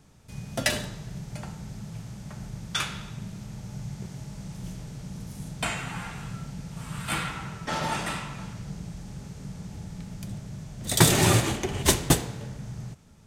Krematorio, tuhka kerätään uunista metallisella kolalla.
Paikka/Place: Suomi / Finland / Helsinki
Aika/Date: 30.09.1997